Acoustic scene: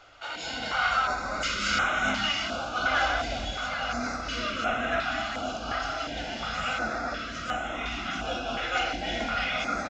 cafe